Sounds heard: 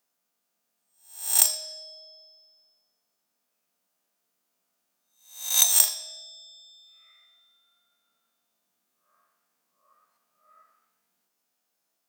doorbell, door, domestic sounds and home sounds, alarm